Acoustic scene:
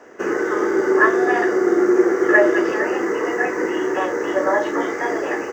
subway